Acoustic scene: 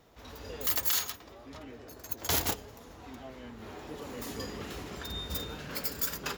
restaurant